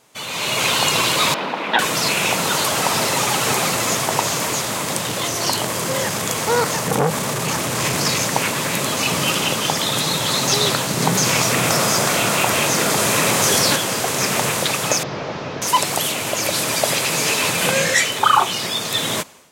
20180401.marsh-015.coot
Marsh ambiance, dominated by callings from Common Coot. Clippy XLR EM172 Matched Stereo Pair (FEL Communications Ltd) into Sound Devices Mixpre-3. Recorded near Centro de Visitantes Jose Antonio Valverde (Doñana National Park, Spain)